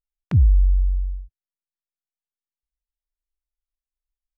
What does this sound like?
Electronic Kick sound.
Instruments, samples and Max for Live devices for Ableton Live:
Bass-Drum, Drum, Drums, EDM, Electronic, House, Kick, Sample